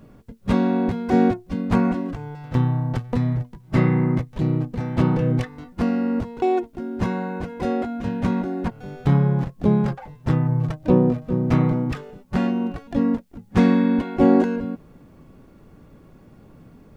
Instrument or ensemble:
acoustic guitar